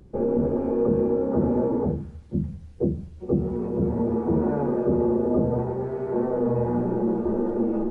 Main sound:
chainsaw